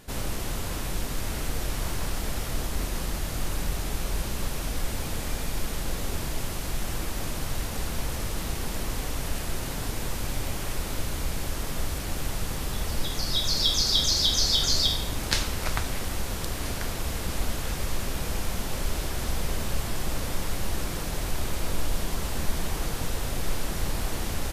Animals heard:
Ovenbird